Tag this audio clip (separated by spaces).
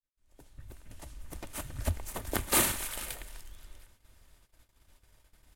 branches leaf run sprint steps stop wood